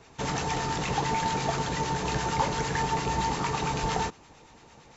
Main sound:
pump